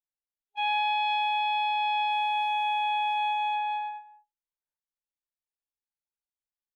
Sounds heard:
wind instrument and woodwind instrument, musical instrument, music